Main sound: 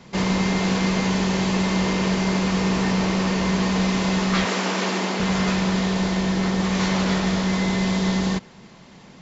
pump